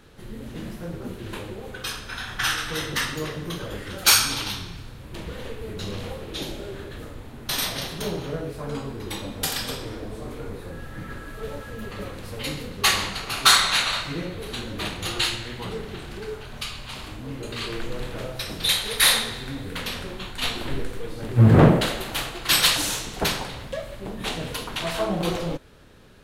minsk hotel cafe
I am sitting in the small cafe in the lobby of hotel yubilena in minsk. waiting for my friends to come. this is a binaural-recording. some chatting, a tv set, people passing by and me drinking coffee.